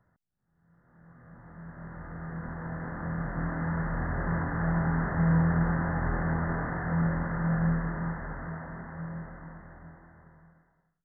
Pad sound with a slightly guitar-like tone.